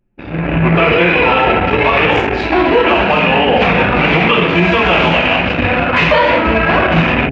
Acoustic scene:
cafe